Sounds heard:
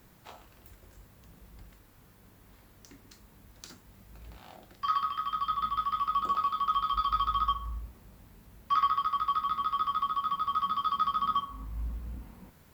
phone ringing